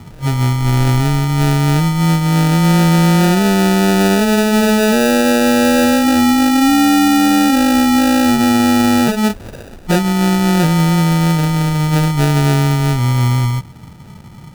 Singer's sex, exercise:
male, scales